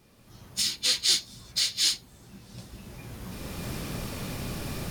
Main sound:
sniff